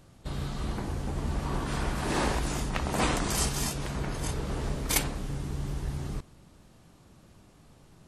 Moving while I sleep. I didn't switch off my Olympus WS-100 so it was recorded.
human, field-recording, lofi, household, nature, bed, noise, body, breath